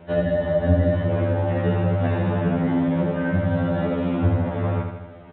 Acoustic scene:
restaurant